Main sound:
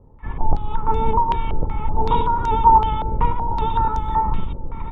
mosquito